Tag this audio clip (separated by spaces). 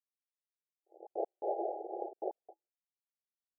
hairbrush CZ Panska Czech brush Pansk brushing